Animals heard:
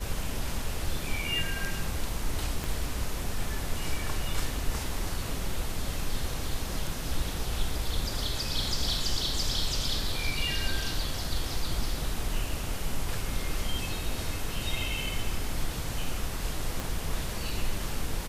Hermit Thrush, Ovenbird, Wood Thrush